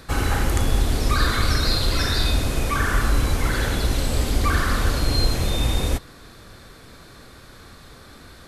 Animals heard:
Black-capped Chickadee, Common Yellowthroat, Northern Waterthrush, Red-bellied Woodpecker, Yellow-bellied Sapsucker